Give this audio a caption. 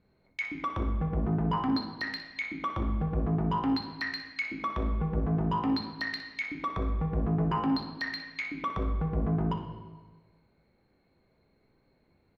Some recordings using my modular synth (with Mungo W0 in the core)
Analog, Mongo, W0